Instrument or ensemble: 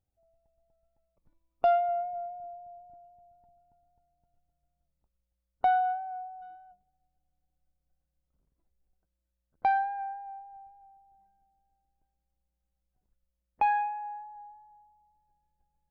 electric guitar